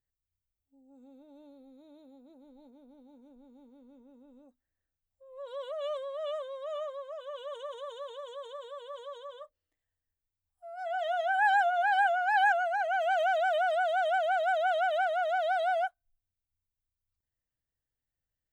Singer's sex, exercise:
female, long tones